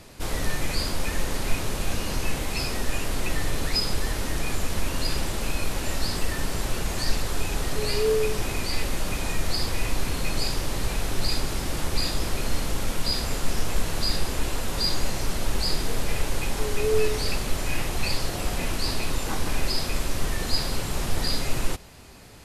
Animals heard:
White-tipped Dove, unidentified bird